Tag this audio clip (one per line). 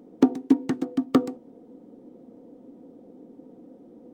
bongo
drum
loop
percussion